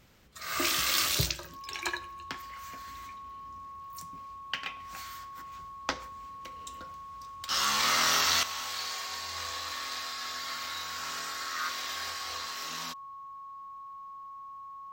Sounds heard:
running water